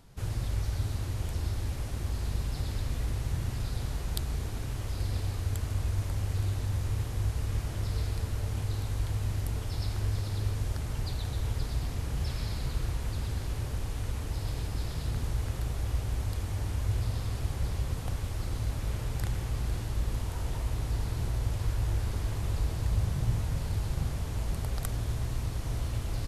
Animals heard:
American Goldfinch